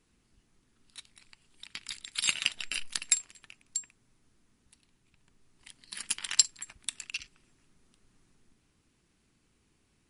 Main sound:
violin